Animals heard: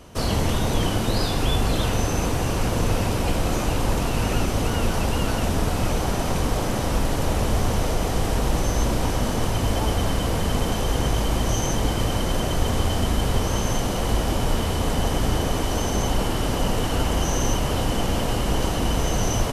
Rufous-breasted Wren